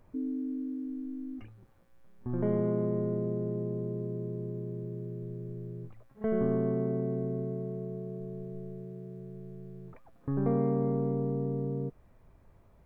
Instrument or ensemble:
electric guitar